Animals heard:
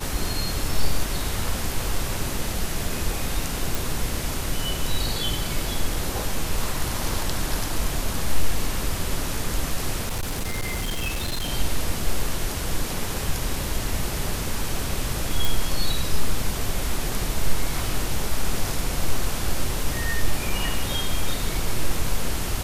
Hermit Thrush